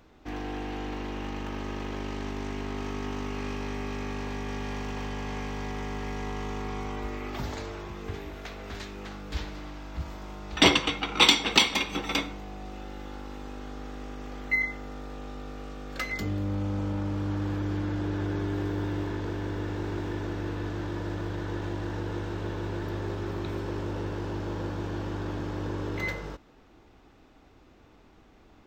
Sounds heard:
coffee machine, cutlery dishes, footsteps, microwave